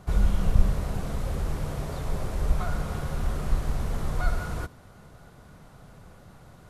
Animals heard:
Canada Goose